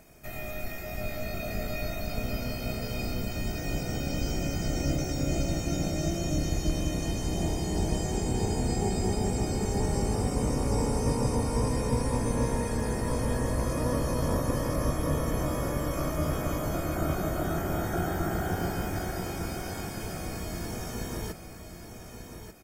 santa on acid
psychedelic, sonicfire, soundeffects, weirdness